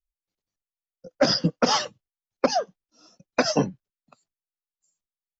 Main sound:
cough